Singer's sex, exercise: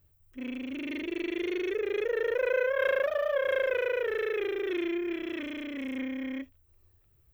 female, scales